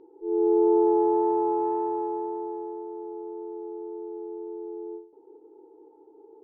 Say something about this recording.
minimoog vibrating G#4
Short vibrating Minimoog pad